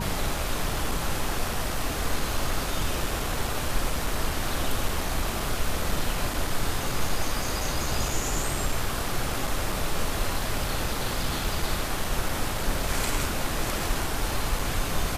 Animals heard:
Blackburnian Warbler